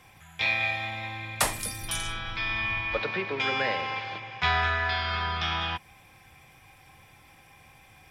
SemiQ intros 21
This sound is part of a mini pack sounds could be used for intros outros for you tube videos and other projects.